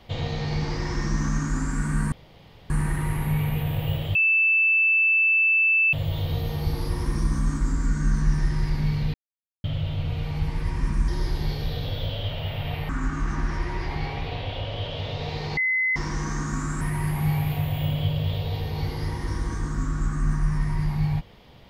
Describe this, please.
sine tone sweep mesh
A post-industrial feeling created with a tone generator, layering and reverb.
industrial, mesh, modulation, post-industrial, sine, sweep, tone, wave